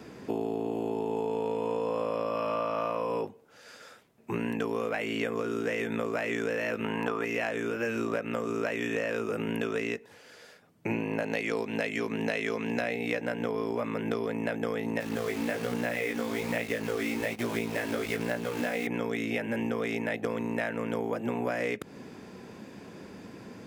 Assortment of Tuvan-esque throat singing and loop opportunities - all done with my vocals, no processing.
singing, detroit